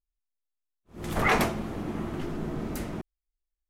Fridge door open
door, open